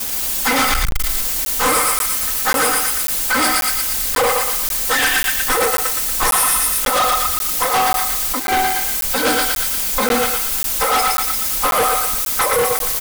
Forced human exhales. They were intended to be used in a game when human characters are hit by bullets in the chest forcing air out of the lungs by sheer force or by muscle contractions.
breath, exhale, forced, Human